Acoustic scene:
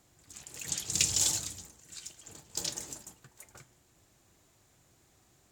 kitchen